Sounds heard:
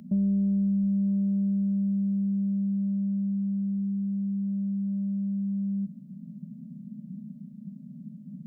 bass guitar, guitar, plucked string instrument, musical instrument, music